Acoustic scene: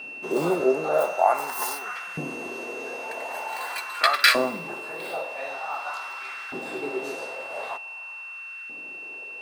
crowded indoor